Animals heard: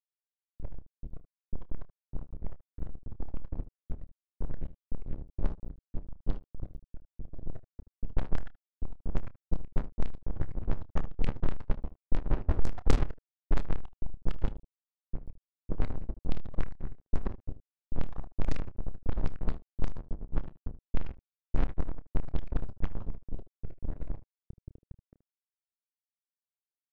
Band-rumped Storm-Petrel